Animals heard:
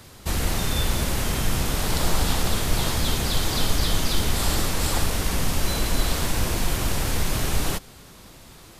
Black-capped Chickadee, Black-throated Green Warbler, Ovenbird